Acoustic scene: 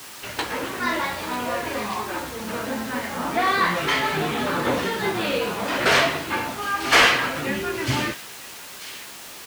restaurant